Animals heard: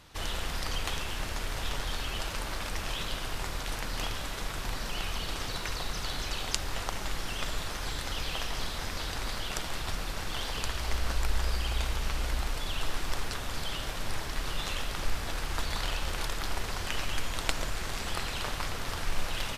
Blackburnian Warbler, Ovenbird, Red-eyed Vireo